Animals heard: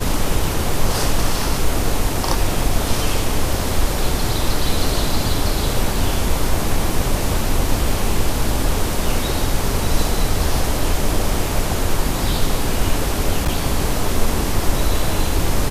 Black-throated Green Warbler, Ovenbird